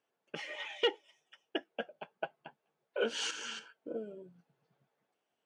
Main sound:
laughter